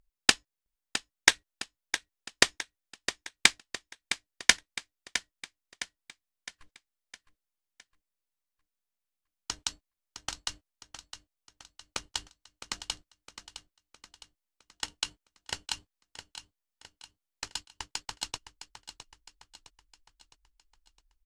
Different switches being flicked and pressed in single and multiple phases.
Button, Click, Flick, Light, Off, On, OWI, Push, Switch